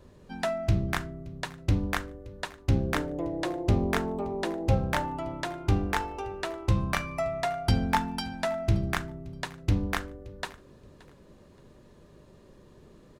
Es una cancion realizado con instrumentos virtuales gratuitos.
It is a song made with free virtual instruments.
alegria, intro, song, video